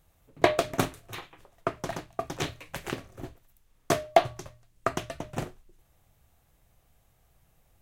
Recorded with Minidisc and stereo in ear mics in my livingroom.